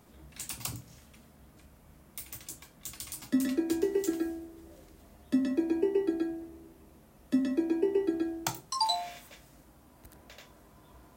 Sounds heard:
keyboard typing, phone ringing